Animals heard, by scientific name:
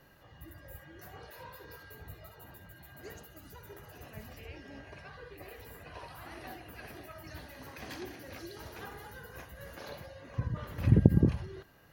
Tettigettalna mariae